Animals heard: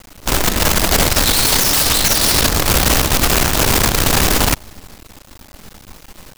Canada Warbler